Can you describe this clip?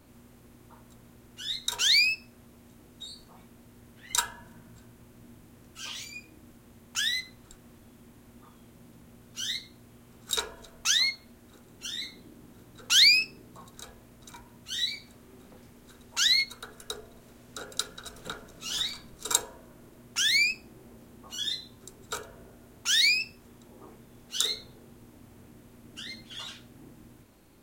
A coincident pair of mics placed next to a cage the mics were Electro Voice RE510 through a Shure FP24 into a Tascam HDP2.
I cannot get the stinking birds to really sing, yet they
do it normally and drive me crazy. Some of them may die today.
electro, canary, coincident, re510, tweet, voice, fp24, chirps, bird